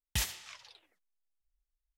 dubstep clap
dubstep, clap, drums, drum